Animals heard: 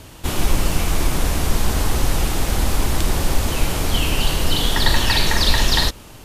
Ovenbird, Scarlet Tanager, Veery, Yellow-bellied Sapsucker